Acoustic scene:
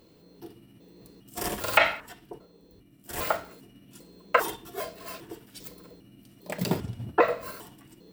kitchen